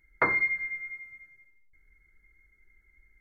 PIANO MED C7
MISStereoPiano
These were made available by the source listed below.
You may also cite as a reference, link to our page from another web page, or provide a link in a publication using the following URL:
Instrument Piano
Model Steinway & Sons
Performer Evan Mazunik
Date November 5 & 27, 2001
Location 2017 Voxman Music Building
Technician Michael Cash
Distance Left mic 8" above center bass strings
Right mic 8" above center treble strings
grand, steinway